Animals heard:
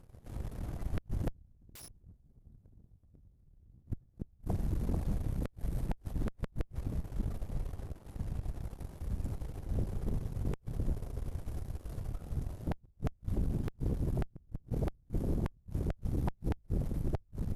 Canada Goose